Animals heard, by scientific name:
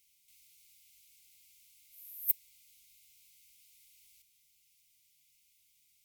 Poecilimon affinis